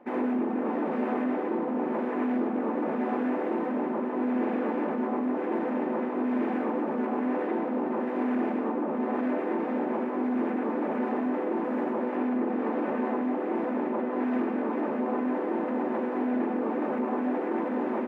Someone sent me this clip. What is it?
Leftovers from the grain machines.
ambient, atmosphere, bass, drone, echo, granular, loop